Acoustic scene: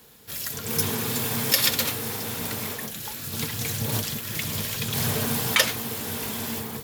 kitchen